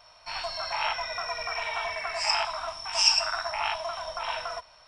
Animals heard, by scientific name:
Dendropsophus minutus, Elachistocleis matogrosso, Phyllomedusa sauvagii, Physalaemus albonotatus, Physalaemus nattereri, Scinax fuscovarius